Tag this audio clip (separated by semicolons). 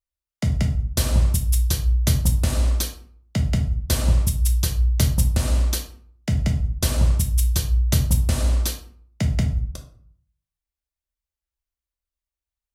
rhythm; digital; dance; beat